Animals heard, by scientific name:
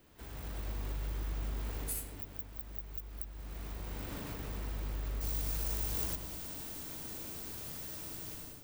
Poecilimon propinquus